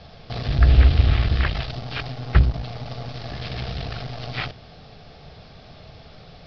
distorted noise
zniekształcony szum